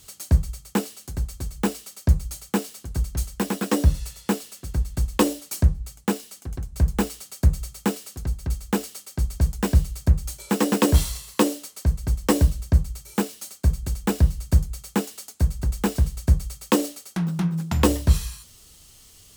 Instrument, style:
drum kit, rock